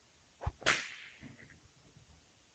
Whip Crack 01
A test sample of my in-progress Whip Crack Sound Pack. Hope all you rootin' tootin' sound designers enjoy this-here sound pack sample, and don't you-all worry none, the full pack will be up soon! Yee-haa!
cowboy, crack, pop, snap, western, whip, yee-haa